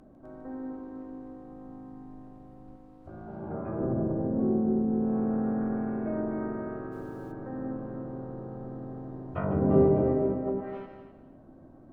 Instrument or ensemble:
solo piano